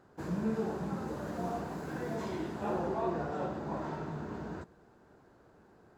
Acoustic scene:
restaurant